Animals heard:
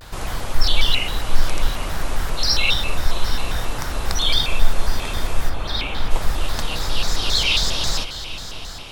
Ovenbird, Red-eyed Vireo